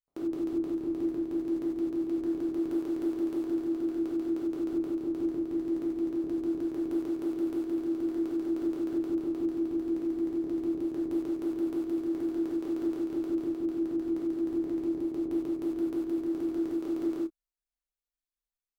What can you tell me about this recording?
Volume oscillation2
A volume oscillation.